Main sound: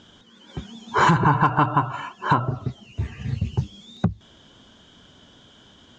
laughter